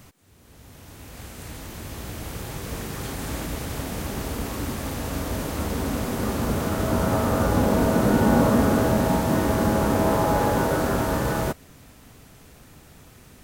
Record is done with digital HD Sony handycam HDR-CX105, 17.08.2011. at 21:53. This is loud evolving sound panning from left to right. Camera was faced front into the line of plane direction.
airplane, airport, anharmonic, aviation, comb, evolving, flying, jet, left, loud, low, night, noise, panning, recorded, right